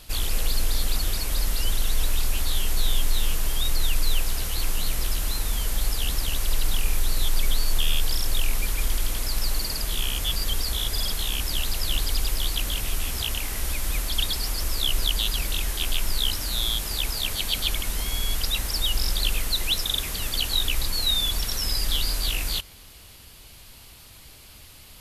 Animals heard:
Eurasian Skylark